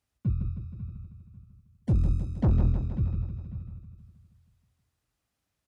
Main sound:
alarm